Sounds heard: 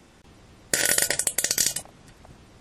fart